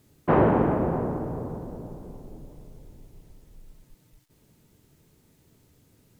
Large Dark Plate 03
Impulse response of a large German made analog plate reverb. This is an unusually dark sounding model of this classic 1950's plate. There are 5 of this color in the pack, with incremental damper settings.
IR, Reverb, Response, Impulse, Plate